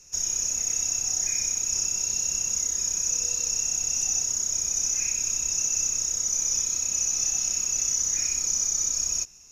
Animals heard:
Black-faced Antthrush, Gray-fronted Dove, Great Antshrike